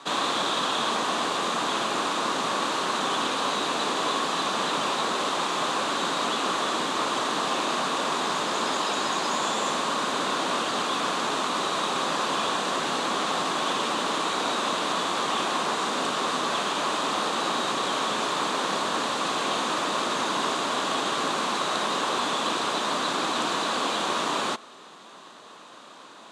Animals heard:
Blackburnian Warbler, Hairy Woodpecker, Ovenbird